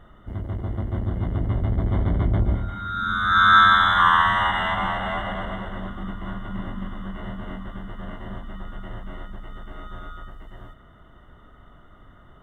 pulsar synthesis 03
Sample generated with pulsar synthesis. Begins with a low-pitched rumble which quickly changes to a FM-like sweep that fades out.
noise, drone